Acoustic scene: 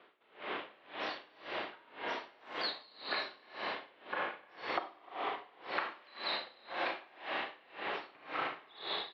park